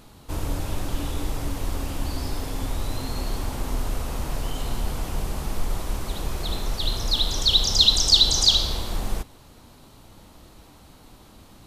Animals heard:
Blue-headed Vireo, Eastern Wood pewee, Ovenbird